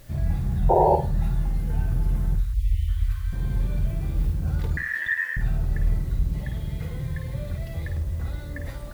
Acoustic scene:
car